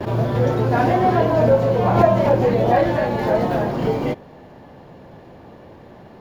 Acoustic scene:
crowded indoor